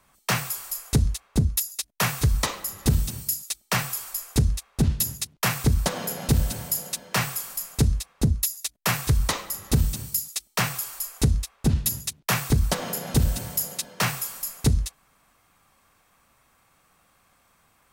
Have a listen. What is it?
time night mares
dubstep beat made in reason on the redrum machine. mostly factory sounds.